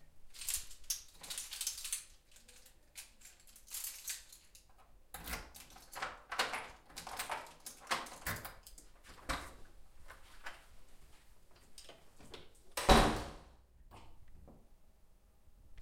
Unlock open close apartment door from hallway louder
Unlocking, opening and closing the door to a student apartment from the hallway. Bournemouth, UK
This is a bit louder than the other one.
close, hallway, open